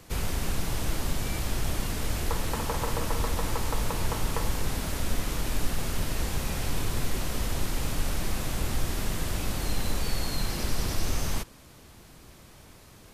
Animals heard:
Black-throated Blue Warbler, Yellow-bellied Sapsucker